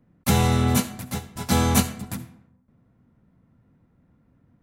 Rhythmguitar Emaj P109
Pure rhythmguitar acid-loop at 120 BPM
acid, 120-bpm, rhythm, loop, guitar, rhythmguitar